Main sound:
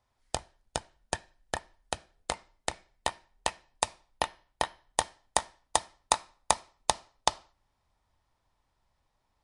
hammer